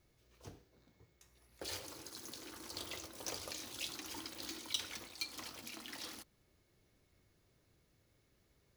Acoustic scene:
kitchen